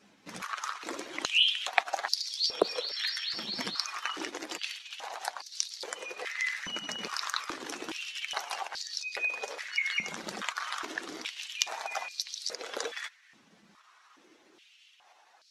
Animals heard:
Hawaii Amakihi, Iiwi